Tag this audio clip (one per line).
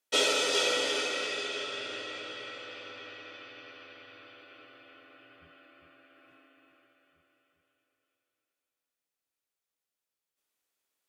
drums
istanbul
percussion
skiba
zildjian